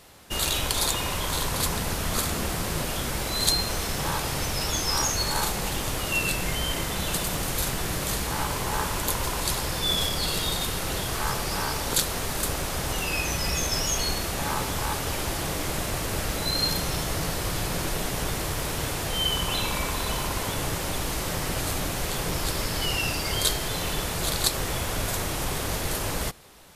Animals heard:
Common Raven, Hermit Thrush, Hermit Warbler, Orange-crowned Warbler